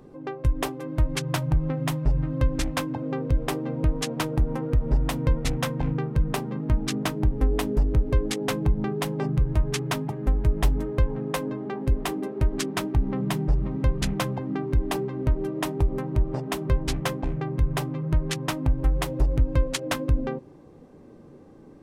Duality - Minimalist Instrumental for Podcasts & Videos
"Duality" is a minimalist instrumental track that captivates listeners with its repeating melody and gradual build in intensity. The simplicity of the composition doesn’t diminish its emotional power; instead, it creates a hypnotic effect that draws the audience into the heart of your content.
Its repetitive and understated style seamlessly integrates with other audio or visual elements, enhancing the mood without overshadowing your message.
Imagine pairing "Duality" with visuals like a city skyline split between progress and decay. The track's minimalist sound highlights the emotional complexity of such imagery, creating a thought-provoking experience for your audience.
FAQs:
Can I use the music in my video game or app?
Absolutely!
Can I remix or adapt the music?
Make "Duality" the backdrop of your next creative project, and let its minimalist charm amplify your message.
How Can YOU Help?
First of all, I am humbled and honoured that you find my music inspiring for your project.
minimalist, repetitive, movie, cinematic, atmospheric, podcast, ambient, reflective, music, background-music, soundscape, hypnotic, instrumental, mood-music